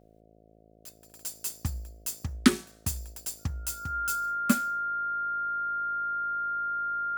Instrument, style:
drum kit, hiphop